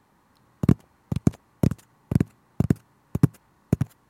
fingers tapping hard surface